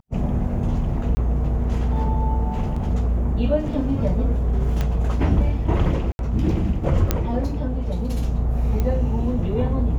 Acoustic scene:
bus